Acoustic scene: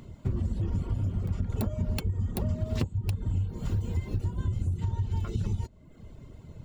car